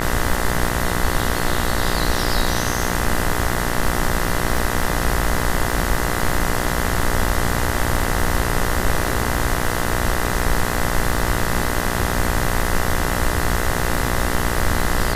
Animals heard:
Black-throated Blue Warbler, Ovenbird